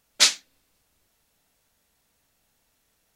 Snare Drum sample with 2012-MacbookPro
Snare Drum sample, recorded with a 2012 MacbookPro. Note that some of the samples are time shifted or contains the tail of a cymbal event.
2012-MacbookPro, dataset, drums, drumset, sample, snare, snare-drum